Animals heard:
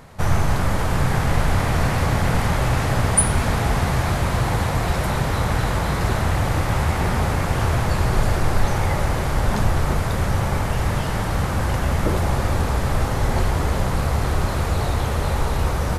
unidentified bird